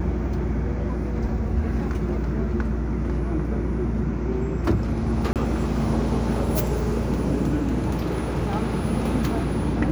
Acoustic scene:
subway